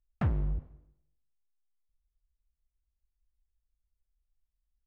Clean Hardcore Kick (One-shot)
I layered this Hardcore kick putting more emphasis on the clarity of the kick and less on distortion.
Distorted, oneshot, Hardstyle, shot, One, Distortion, one-shot, Schranz, Hardcore, Kick, Techno, Bassdrum